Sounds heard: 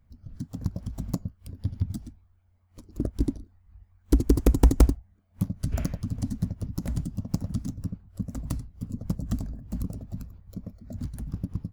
computer keyboard, typing, domestic sounds and home sounds